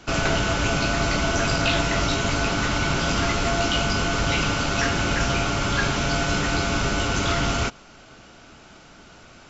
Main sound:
pump